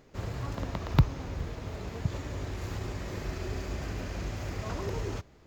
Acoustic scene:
residential area